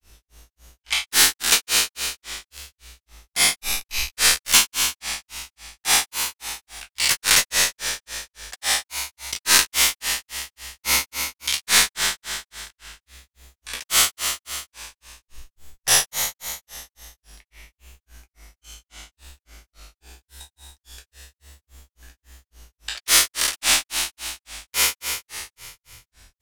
Mossberg 500 Shotgun handling
A Mossberg 500 shotgun being handled. I used a small desktop mic (not sure of the brand name, but it was pretty cheap), recording directly into my computer. Recorded in a small room. Cocking, dry-firing, etc. included on the recording. To load it, I used hulls (shells that had already been fired), that had had the ends cut off (to fit in the gun).